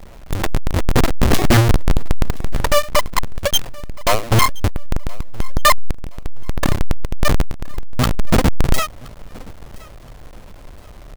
Source of uncertainty driven patch